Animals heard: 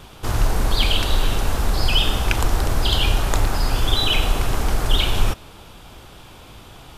Red-eyed Vireo